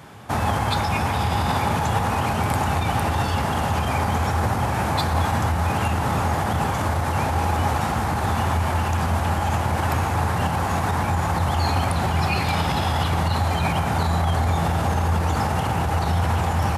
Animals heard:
American Robin, Red-winged Blackbird